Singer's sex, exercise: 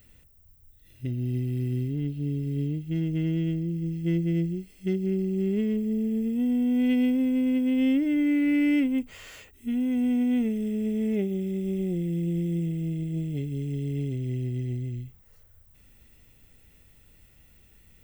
male, scales